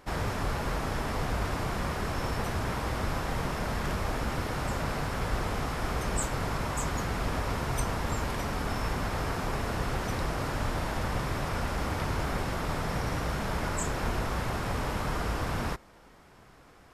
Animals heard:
unidentified bird